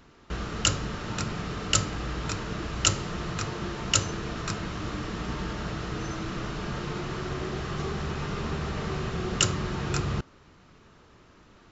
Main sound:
valve